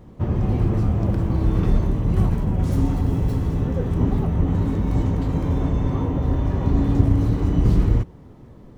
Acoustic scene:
bus